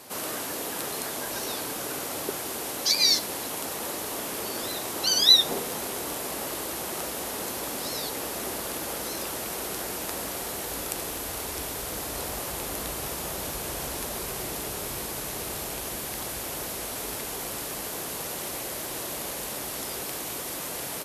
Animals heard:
Erckel's Francolin, Hawaii Amakihi